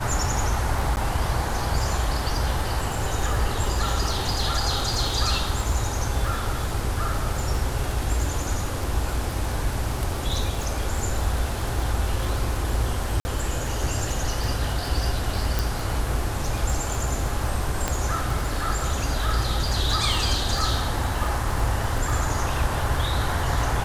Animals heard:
American Crow, Black-capped Chickadee, Common Yellowthroat, Eastern Towhee, Ovenbird